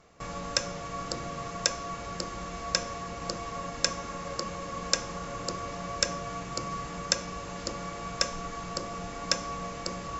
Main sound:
valve